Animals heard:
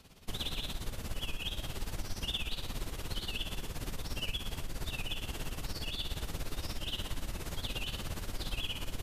Red-eyed Vireo